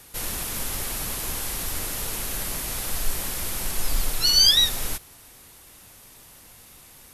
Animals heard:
Hawaii Amakihi